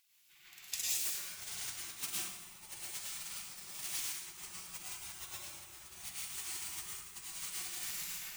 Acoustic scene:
kitchen